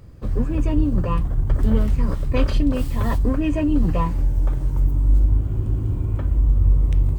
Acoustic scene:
car